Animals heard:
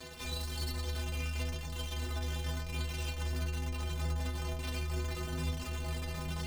Eastern Wood pewee, Red-eyed Vireo, Scarlet Tanager